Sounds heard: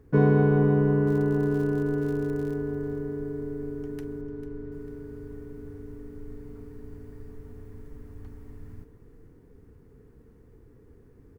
guitar, plucked string instrument, musical instrument, music